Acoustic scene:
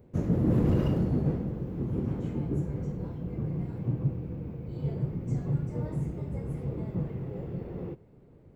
subway